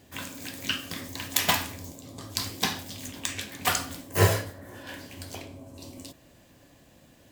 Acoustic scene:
restroom